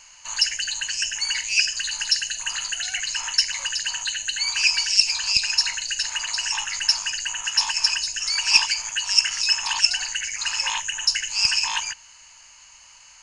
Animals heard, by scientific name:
Dendropsophus minutus, Dendropsophus nanus, Leptodactylus podicipinus, Scinax fuscovarius